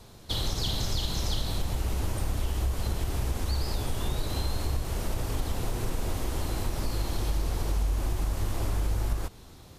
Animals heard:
Black-throated Blue Warbler, Eastern Wood pewee, Ovenbird